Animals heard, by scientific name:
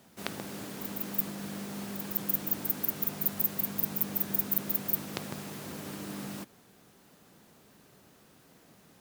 Sepiana sepium